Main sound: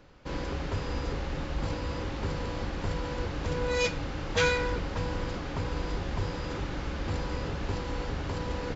slide rail